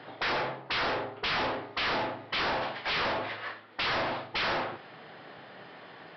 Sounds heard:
tools